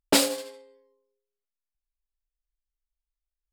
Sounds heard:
snare drum, drum, percussion, musical instrument, music